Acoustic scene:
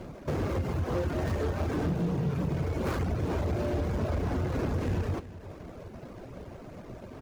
restaurant